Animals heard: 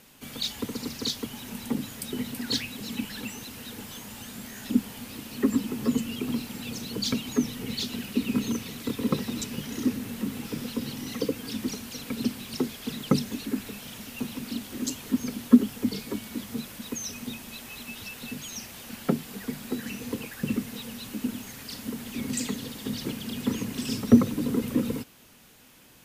Scarlet-chested Sunbird, Sulphur-breasted Bushshrike